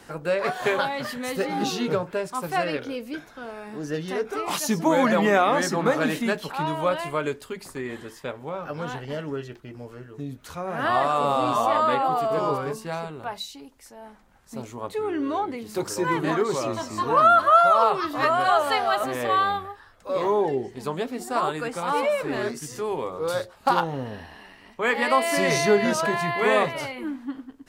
Interior vocal (French) ambiences: party on!
interior, party, localization-assets, vocal-ambiences, walla